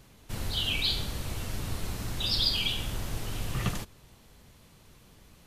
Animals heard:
Red-eyed Vireo